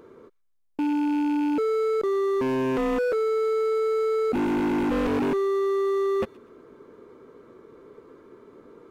Sine Wave Shit
Hey, Haggled a pawn shop owner into selling me an Alesis Micron for 125$ hehe, I have some sex appeal baby. *blush*
These some IDM samples I pulled off of it by playing with the synth setting, They have went through no mastering and are rather large files, So or that I am sorry, Thanks!
ambient, canada, soundscape, sfx